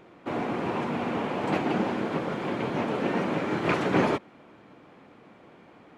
FX - tranvia doppler